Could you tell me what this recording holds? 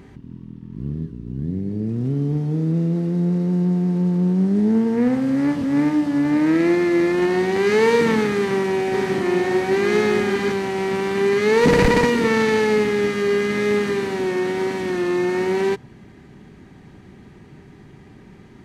Kawasaki Ninja Burnout
I've made a burnout with my Kawasaki Ninja ZX6R and Recorded that.
Limiter, Motorcycle, Burnout, Exhaust, Kawasaki, ZX6R, Ninja, Engine